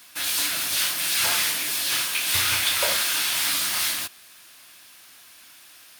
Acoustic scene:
restroom